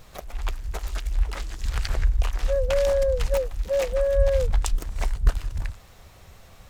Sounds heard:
bird, wild animals, animal